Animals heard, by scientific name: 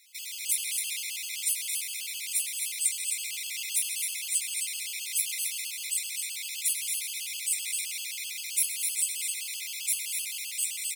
Eupholidoptera schmidti